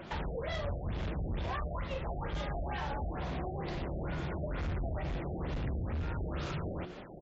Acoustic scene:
residential area